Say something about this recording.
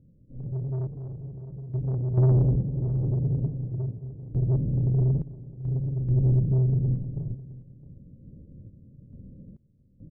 Subway rubbles overhead
Subway train approaches rumbles overhead on concrete trestle bridge. Birds singing, city hum BG.
birds, bridge, field-recording, rumble, subway, train